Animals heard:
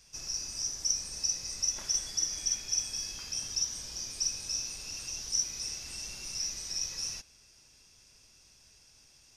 Amazonian Grosbeak, Elegant Woodcreeper, Solitary Black Cacique, Thrush-like Wren